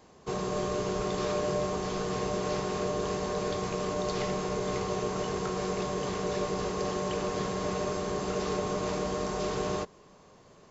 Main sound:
pump